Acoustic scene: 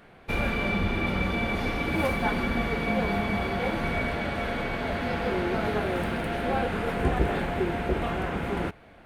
subway